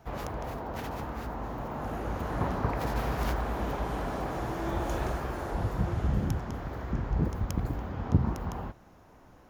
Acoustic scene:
street